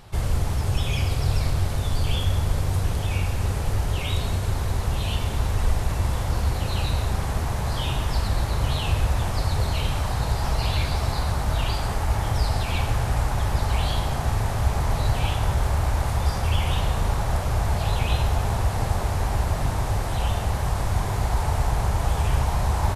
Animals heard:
American Goldfinch, Common Yellowthroat, Red-eyed Vireo, Yellow Warbler